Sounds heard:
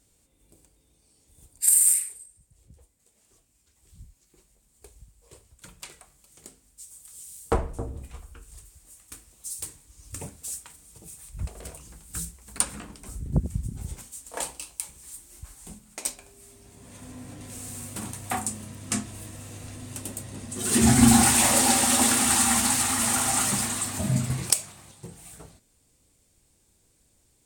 door open close, footsteps, light switch, toilet flushing